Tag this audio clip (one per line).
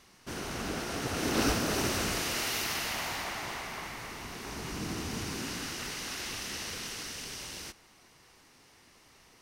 beach
splash
seashore
ocean
stereo
loop
waves
water
field-recording
sea
Point-Reyes